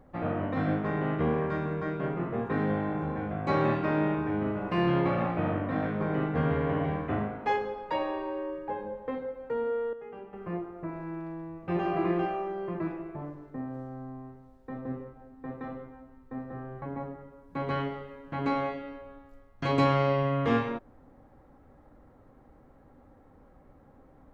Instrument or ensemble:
solo piano